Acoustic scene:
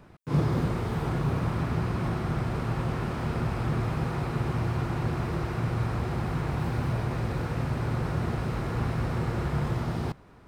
subway